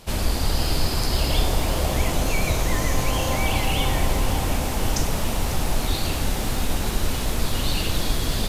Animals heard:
Black-and-white Warbler, Eastern Wood pewee, Ovenbird, Pine Warbler, Red-eyed Vireo, Rose-breasted Grosbeak